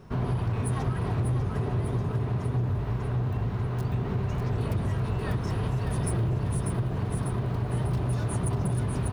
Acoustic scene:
car